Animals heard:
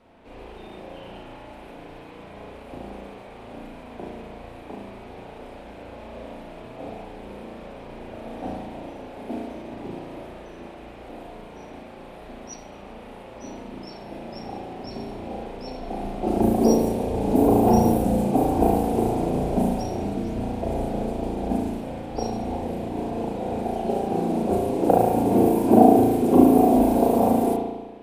Cinnamon-chested Bee-eater, Waller's Starling